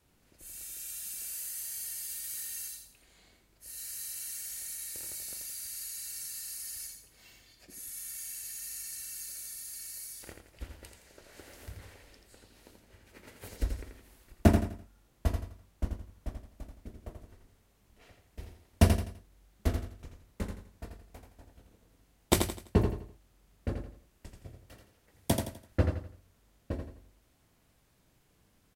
Playing with the ball. hitting, kicking and swelling. Recorded with Zoom H1 build-in stereo microphones.
ball, hit, kick